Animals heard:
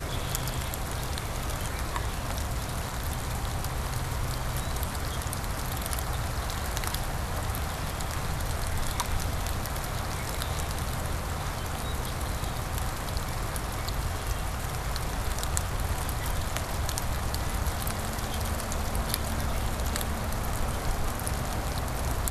Common Grackle, Red-winged Blackbird